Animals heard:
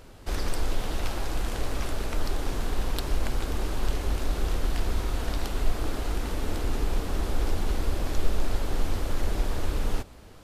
American Redstart